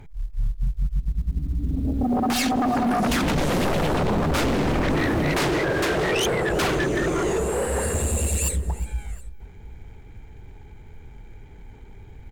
Part of a series of portal sound effects created for a radio theater fantasy series. This is the sound of the portal when it malfunctions, in medium-duration form.